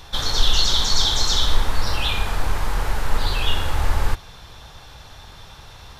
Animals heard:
Ovenbird, Red-eyed Vireo